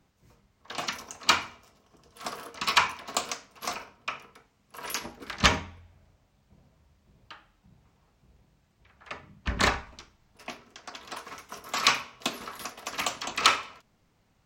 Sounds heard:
door open close, keychain